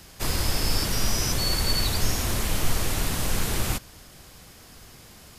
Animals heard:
Black-throated Green Warbler